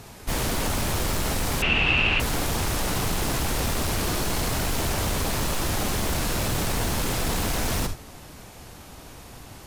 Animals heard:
Black-throated Green Warbler